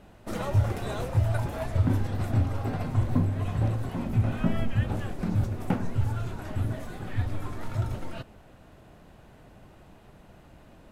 Jemaa el-Fnaa is one of the biggest squares in Africa, and is one of the most vibrant places I have ever visited. Each time of day brings a very different energy, and one will find snake charmers, musicians, dancers and stands selling pretty anything you could think of. Although busy during the day, Jemaa el-Fna is swarmed with people at night and can quickly become overwhelming. This recording is from February, 2020, using a Tascam DR-05X.